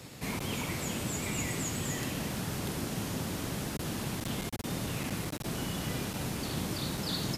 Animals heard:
Black-and-white Warbler, Ovenbird, Rose-breasted Grosbeak, Veery, Wood Thrush